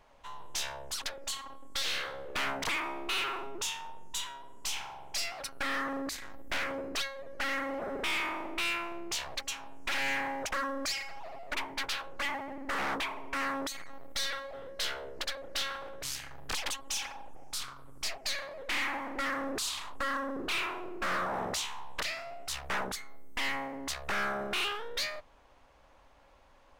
Dirty string like pattern .
Analog, DIY, Modular, Pattern